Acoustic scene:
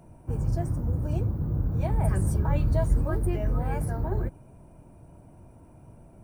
car